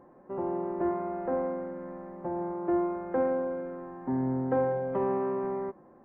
Prelude No 12
calm, no, prelude